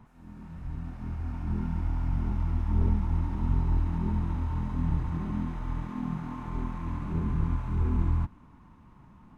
Undead Pulse
This one is the same as Dead Pulse, only that I added a scream-like ambient noise beneath it to add a bit of tension to the piece.
Atmosphere, Evil, Freaky, Halloween, Horror, Music, Scary, Soundtrack, Terror